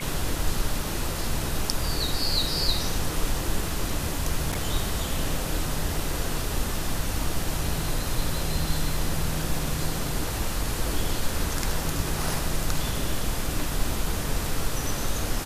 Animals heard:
Black-throated Blue Warbler, Yellow-rumped Warbler